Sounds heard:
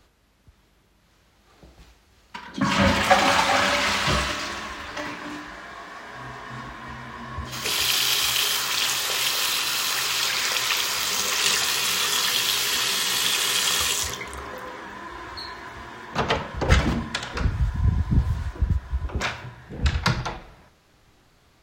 door open close, running water, toilet flushing